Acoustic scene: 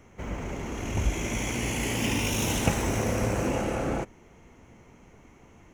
street